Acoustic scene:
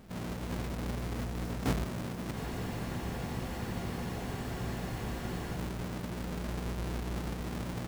kitchen